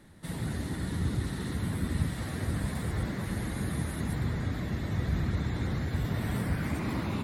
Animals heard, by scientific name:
Haemopsalta aktites